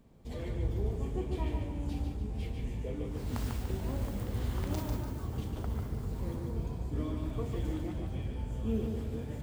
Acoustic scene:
crowded indoor